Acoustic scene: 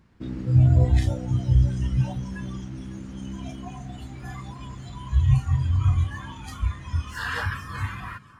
residential area